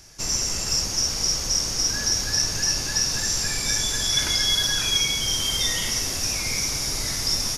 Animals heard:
Amazonian Grosbeak, Hauxwell's Thrush, Plain-winged Antshrike